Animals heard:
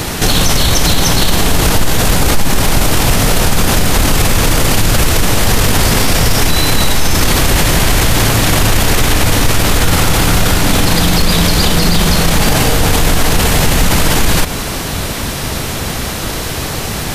Black-throated Green Warbler, Ovenbird